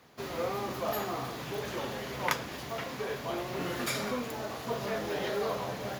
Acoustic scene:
restaurant